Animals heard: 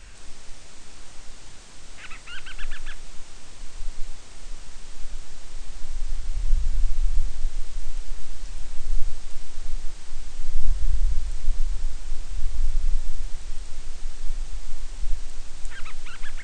Band-rumped Storm-Petrel